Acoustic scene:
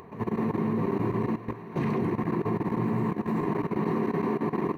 car